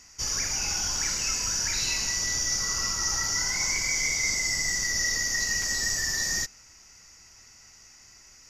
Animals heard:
Buff-breasted Wren, Mealy Parrot, Rufous-fronted Antthrush